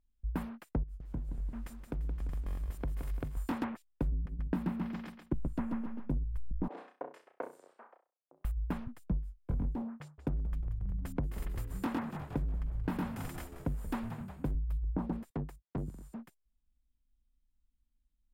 electronic drumloop with a deep kickdrum created with Reaktor 5 and Ozone 3 at 115 Bpm